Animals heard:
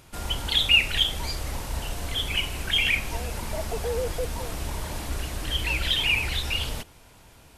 Common Bulbul, Lawrence's Goldfinch